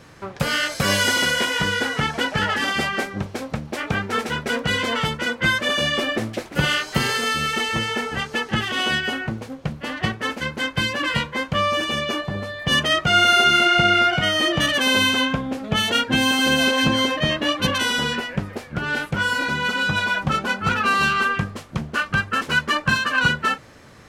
Brass band plays mixture of Russian hit songs at the riverfront of Astana, Jul 16, XY mics
Brass band plays mixture of Russian hit songs at the riverfront of Astana, Jul 16, Roland R-26's XY mics
brass-band, street-music, music, street-musician, band, brass, Astana, Kazakhstan, street, musicians, Russian, people